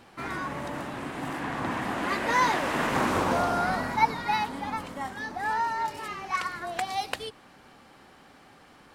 Shabbat prayer Rosh HaAyin
pray, children, religion